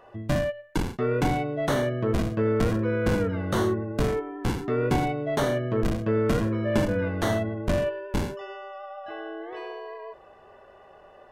Nixuss Game - wait at the baja lake with the otter
(Wait at the lake with the otter) Yet another 'Chibi' song from Beepbox. I went for a mystical pond kind of sound that's kinda stupid and upbeat but eh... The presets were already there so I did what I could with them. I'm sure you'll find a use for it :)
loop, sparkly, beepbox, 8bit, music